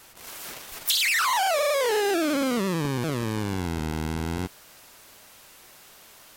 A czech guy named "staney the robot man" who lives in Prague build this little synth. It's completely handmade and consists of a bunch of analog circuitry that when powered creates strange oscillations in current. It's also built into a Seseame Street toy saxiphone. A long strange sound.
drone, synth, analog, circuit-bent, long, noise